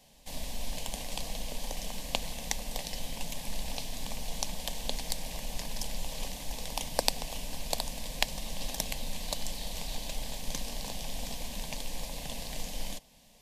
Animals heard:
Ovenbird